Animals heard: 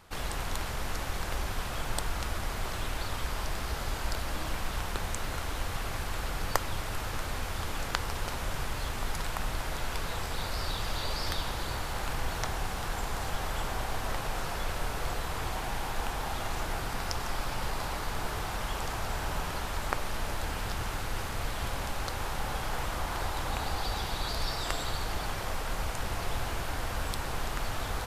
Brown Creeper, Common Yellowthroat